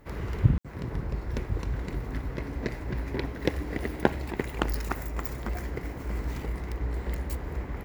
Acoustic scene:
residential area